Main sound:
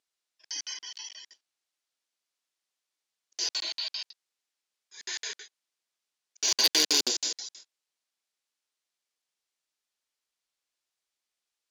sniff